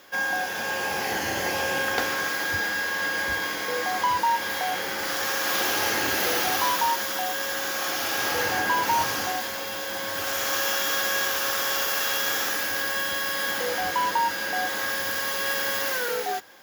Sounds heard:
phone ringing, vacuum cleaner